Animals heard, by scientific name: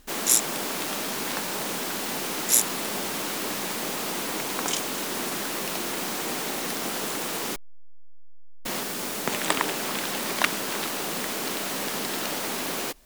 Chorthippus brunneus